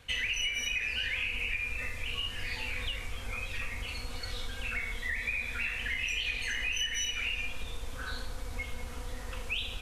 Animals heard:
Iiwi, Red-billed Leiothrix